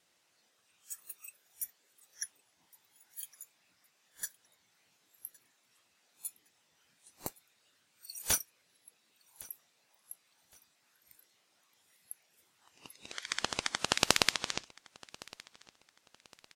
Bats in Highgate Wood
Bats, Field-recording, Nature